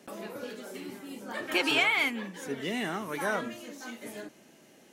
I was having a last night dinner in Montréal Québec when Renaud showed me something about my new Iphone.
al, dinner, Iphone, night, Qu, Renaud